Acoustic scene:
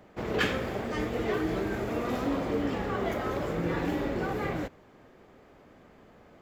cafe